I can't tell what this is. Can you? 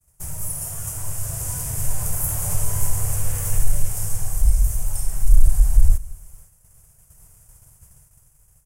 Maharaj Market, Krabi, Thailand
Market environment, Sellers shouting, People buying and selling.
Recorded the 14/11/2013, at 9:20 am.
buying, freshmarket, market, people, selling